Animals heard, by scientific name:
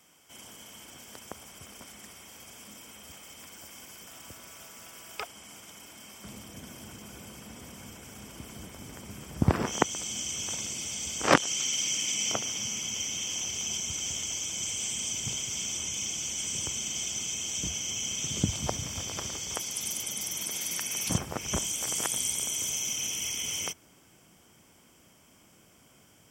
Orchelimum silvaticum